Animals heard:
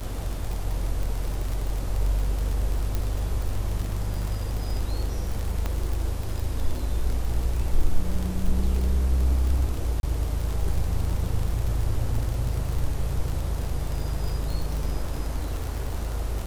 Black-throated Green Warbler